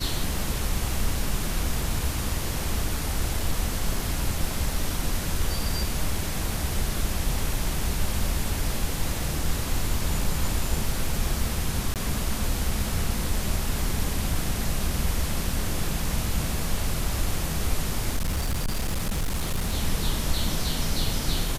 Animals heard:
Black-throated Green Warbler, Golden-crowned Kinglet, Ovenbird